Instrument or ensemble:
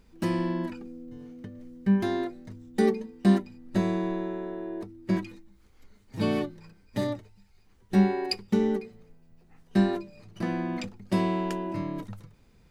acoustic guitar